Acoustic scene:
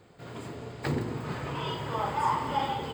subway